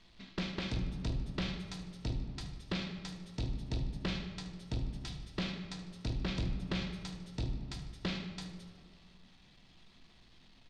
downtempo or hip-hop drum loop. Drum loop created by me, Number at end indicates tempo
downtempo, loop, hip-hop, drumloop, beat, drum